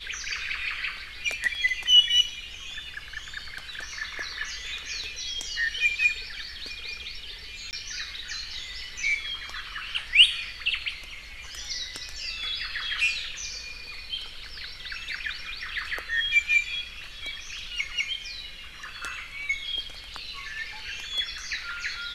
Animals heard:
Hawaii Amakihi, Hawaii Creeper, Iiwi, Omao, Warbling White-eye